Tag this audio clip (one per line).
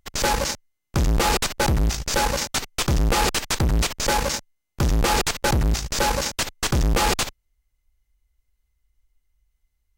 Chiptune
Electronic
Beats
Drum